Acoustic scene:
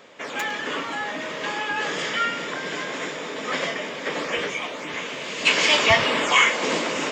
subway